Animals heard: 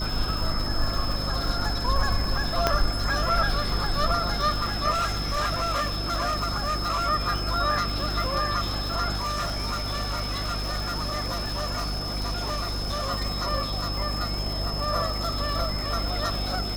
Canada Goose, Red-winged Blackbird